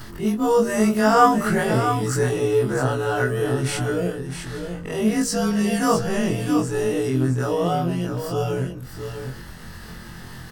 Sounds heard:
singing, human voice